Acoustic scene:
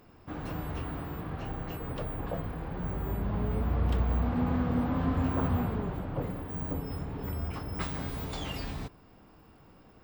bus